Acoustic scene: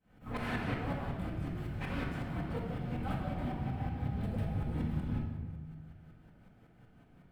bus